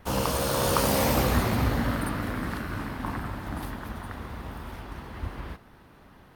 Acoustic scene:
residential area